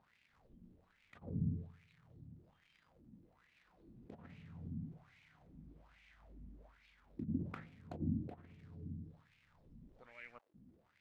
Eco Metal Plate150091
Eco Metal Plate
DVD, Radio, alien-sound-effects, pod-Cast, owi, Sound-Effects, effects, Future, Futuristic, stolting-media-group, TV, Film, fx